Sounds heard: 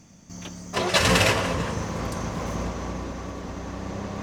car, motor vehicle (road), vehicle